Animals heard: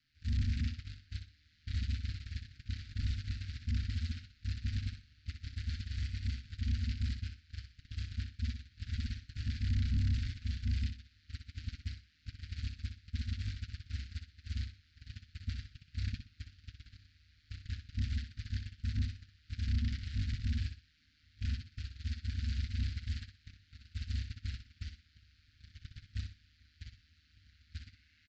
Clark's Nutcracker